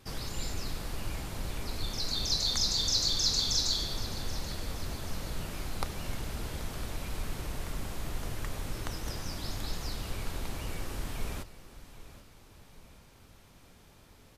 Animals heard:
American Robin, Brown Creeper, Chestnut-sided Warbler, Ovenbird